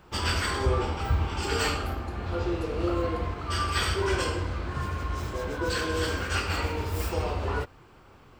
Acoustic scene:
restaurant